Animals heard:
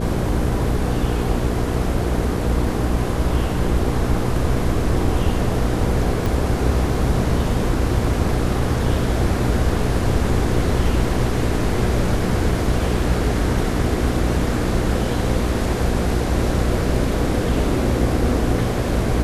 Red-eyed Vireo